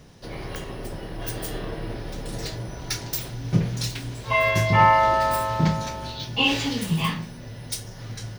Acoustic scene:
elevator